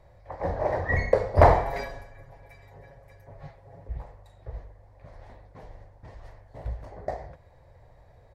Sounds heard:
footsteps, window open close